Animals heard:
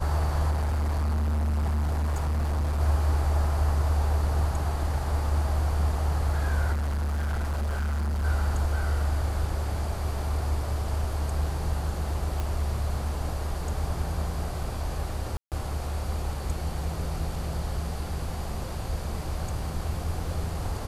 American Crow